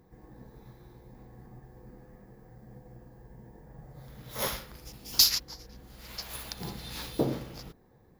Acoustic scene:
elevator